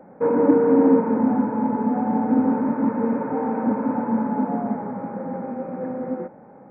storm 2 atmo
storm sound thru mailbox
weather, atmosphere, storm